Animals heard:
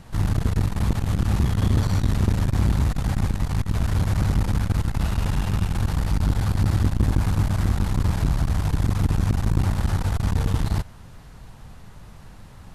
unidentified bird